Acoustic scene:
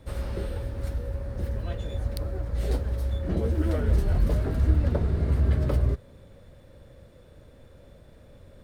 bus